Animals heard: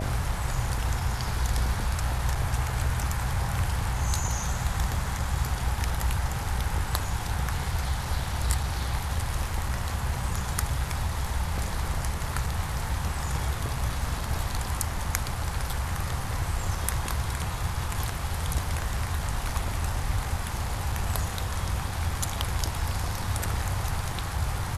Blue-winged Warbler